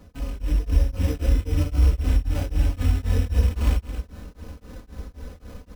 Atmosphere Hotel Nepal
People chatting in a lobby of low budget Nepalese hostel
lobby, Nepalese, indistinct, chatter